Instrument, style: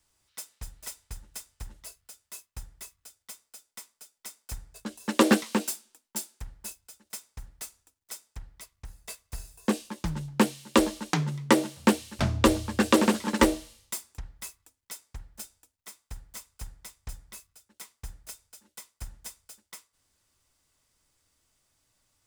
drum kit, neworleans